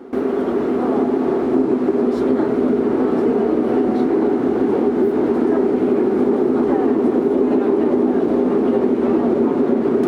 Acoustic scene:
subway